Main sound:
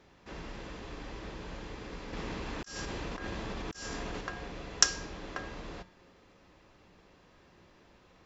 valve